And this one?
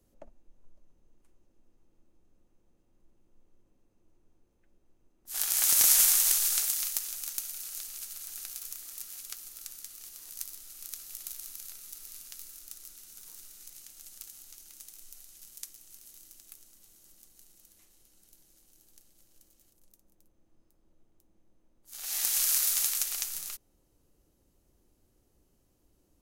Sizzling drops of water in a pan